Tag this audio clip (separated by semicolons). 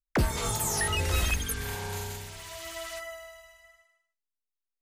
bed; bumper; imaging; radio; splitter; sting; wipe